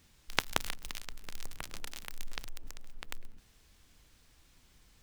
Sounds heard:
crackle